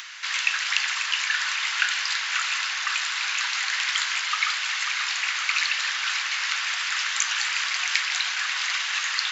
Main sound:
pump